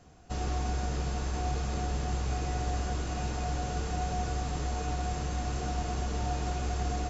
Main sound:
fan